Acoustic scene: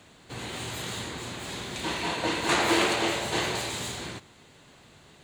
restaurant